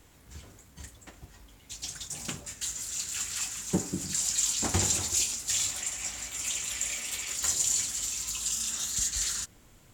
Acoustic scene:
kitchen